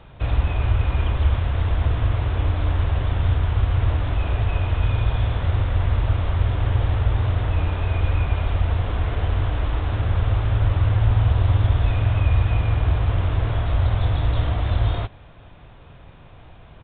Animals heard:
Tufted Titmouse, unidentified bird